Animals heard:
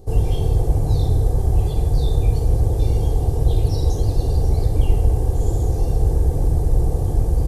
Gray Catbird